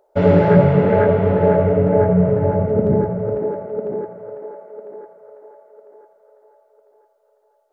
I have recently built a granular sampler in PureData and have been using various samples in it and creating cool patches with it. this is one of the more technical patches.